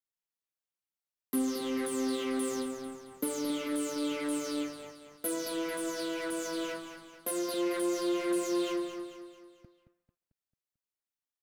Preset do Volca Keys 3
Preset do Volca Keys. Gravado com app audio recorder para smartphone Android.
analog, preset, synthesizer, volca